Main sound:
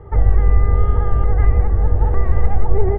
mosquito